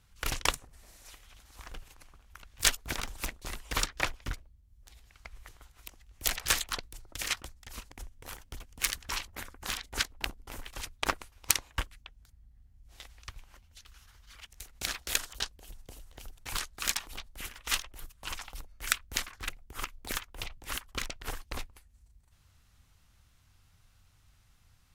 Magazine Glossy Page Flip Fast 01
Fast, Flip, Glossy, Magazine, Page, Paper, foley, handling